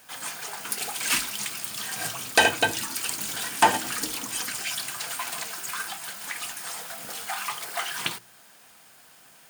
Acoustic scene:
kitchen